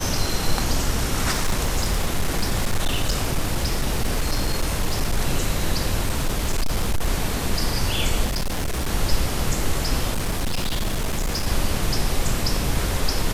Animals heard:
Black-throated Green Warbler, Red-eyed Vireo